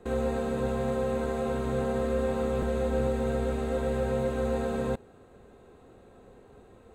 Created using spectral freezing max patch. Some may have pops and clicks or audible looping but shouldn't be hard to fix.
Sound-Effect, Perpetual, Soundscape, Everlasting, Background, Atmospheric, Still, Freeze